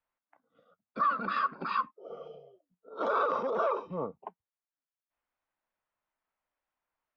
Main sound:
cough